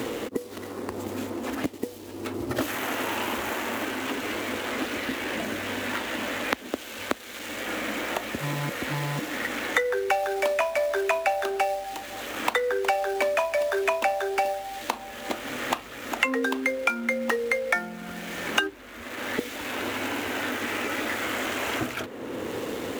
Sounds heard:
light switch, phone ringing, running water